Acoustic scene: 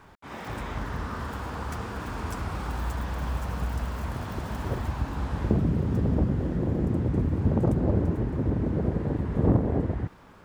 street